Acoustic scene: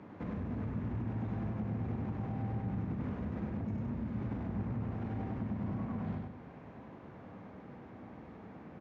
subway